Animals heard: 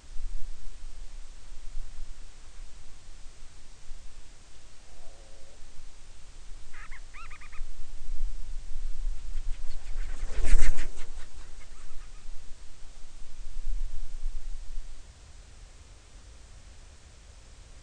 Band-rumped Storm-Petrel